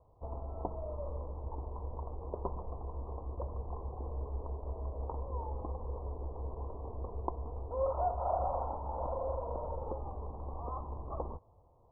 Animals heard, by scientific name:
Physalaemus marmoratus